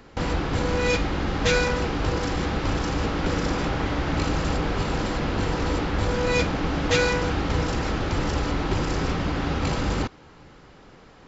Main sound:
slide rail